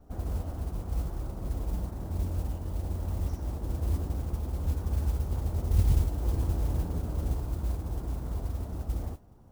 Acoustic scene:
residential area